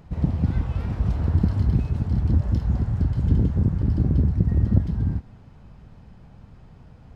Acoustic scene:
residential area